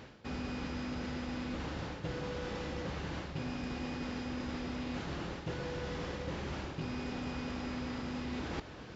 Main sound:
slide rail